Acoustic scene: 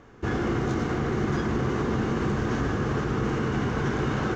subway